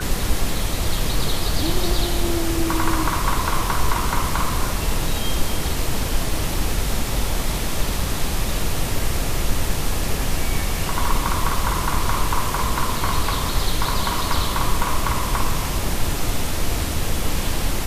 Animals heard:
Hermit Thrush, Ovenbird, Yellow-bellied Sapsucker